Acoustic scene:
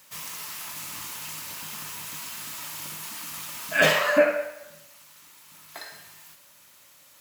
restroom